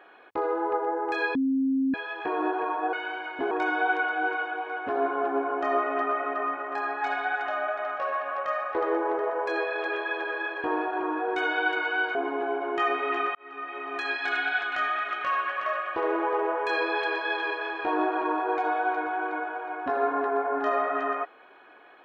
DX7 SynthWave Chords
This is a simple sequence with chords - Emaj, D#m and C#maj where I played on my midi keyboard "Novation Lanchkey mini" with using Arturia Vintage collection VST plugin - Yamaha DX7, type - electronic organ and adding delay effect and reverberation.
Sound like synth-wave or retro-wave stile, moderato, quietly and gently. Lounge.
You can be using it for your needs, podcasts, samples, different projects, or just like alarm sound on your phone. Enjoy.
Temp - 123 bpm.
pad, arturia, synth-wave, chords, analog, delay, organ, sentimental, SynthWave, atmosphere, space, Chord, multisample, DX7, virtual-analog, soundscape, electronic, wave, lyrical, melodic, ambient, synth, yamaha, retro-wave, reverberation, music